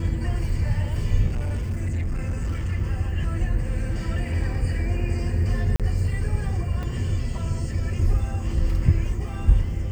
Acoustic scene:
car